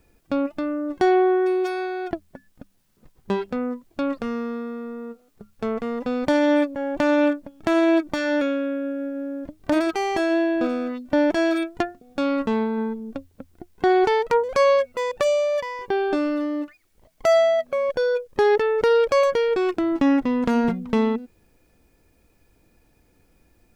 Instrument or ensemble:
acoustic guitar